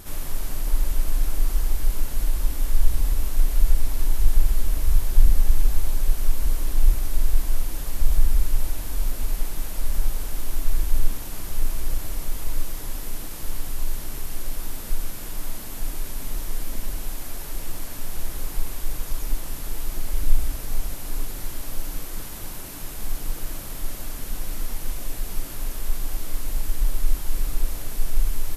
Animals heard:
American Pipit